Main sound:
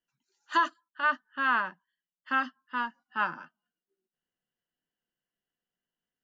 laughter